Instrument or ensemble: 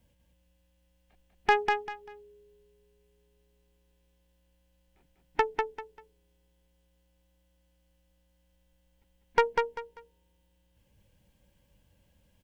electric guitar